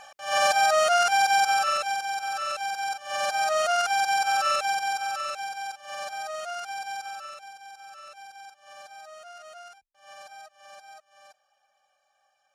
Kind of eerie but reminds me of Egypt.